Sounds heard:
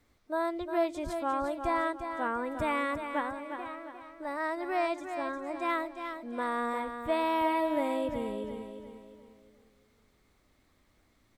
singing, human voice